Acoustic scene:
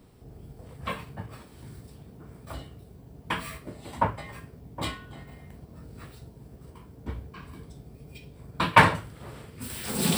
kitchen